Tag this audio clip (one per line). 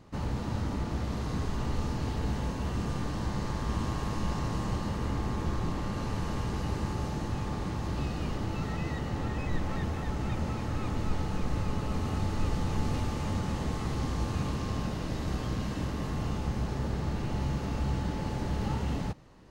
drone
elevated
construction
machinery
ambient
city
field-recording
seagull
downtown